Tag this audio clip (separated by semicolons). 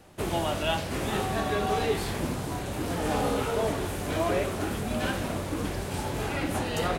central; chile; food; market; mercado; ostras; oyster; restaurant; santiago; sea